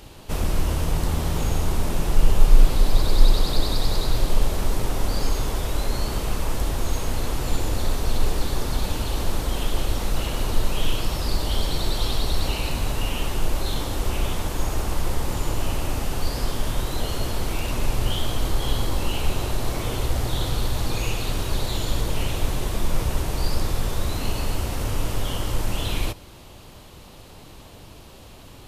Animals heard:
Brown Creeper, Eastern Wood pewee, Ovenbird, Pine Warbler, Scarlet Tanager